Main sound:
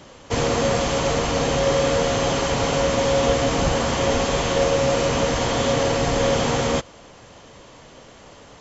fan